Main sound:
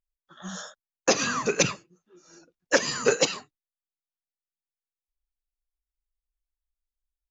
cough